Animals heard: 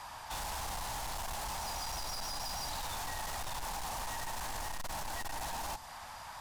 Blue Jay, Yellow-rumped Warbler